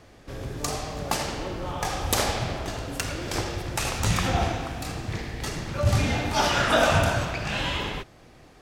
high school gym playing badminton Montreal, Canada
badminton, Canada, gym, high, playing, school